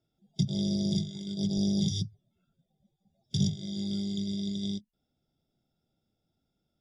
An Arc Welder, zapping.
arc-welder, electric, electric-shock, electricity, shock, zap, zapping